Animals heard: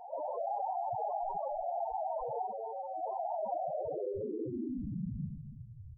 Black-throated Blue Warbler, Eastern Wood pewee, Ovenbird, Red-eyed Vireo